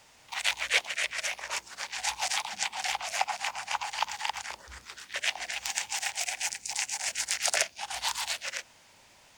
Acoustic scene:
restroom